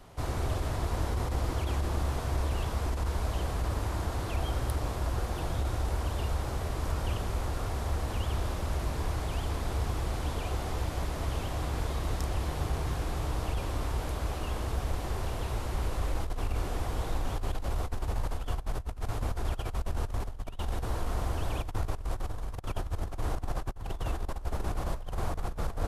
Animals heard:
Red-eyed Vireo